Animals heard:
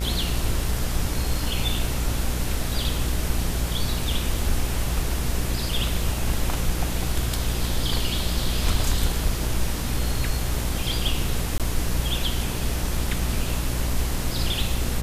Black-throated Green Warbler, Ovenbird, Red-eyed Vireo